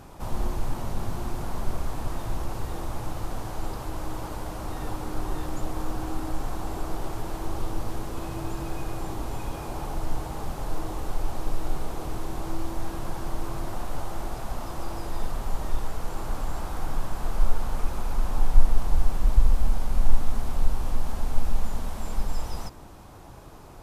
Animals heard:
Blue Jay, Golden-crowned Kinglet, Yellow-rumped Warbler